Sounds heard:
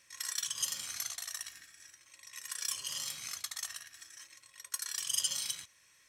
screech